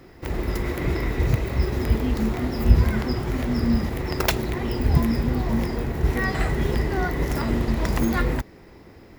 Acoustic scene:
residential area